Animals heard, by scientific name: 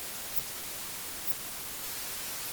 Phaneroptera falcata